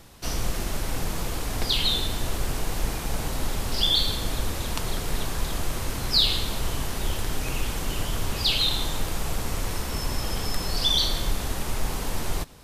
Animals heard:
American Robin, Black-throated Green Warbler, Blue-headed Vireo, Ovenbird